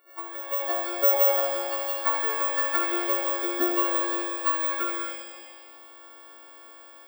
ambient flurry
synth, ambience, pad